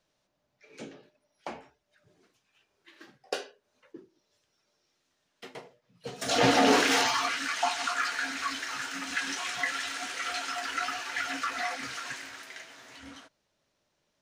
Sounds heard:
door open close, light switch, toilet flushing